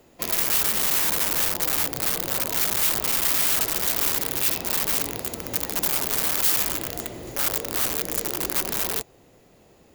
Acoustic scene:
crowded indoor